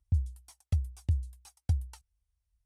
track12drum
part of kicks set
drum, electronica, trance, kick